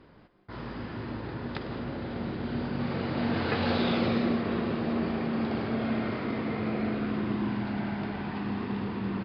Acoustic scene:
street